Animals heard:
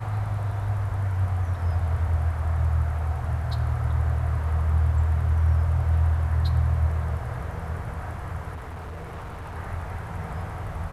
Red-winged Blackbird